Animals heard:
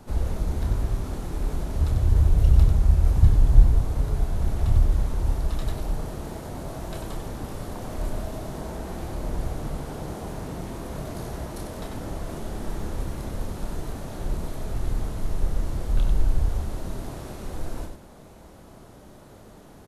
Canada Goose